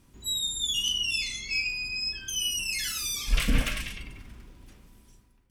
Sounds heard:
squeak